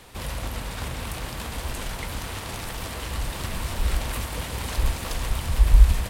Sonido de lluvia desde mi terraza. Grabado con tascam dr-40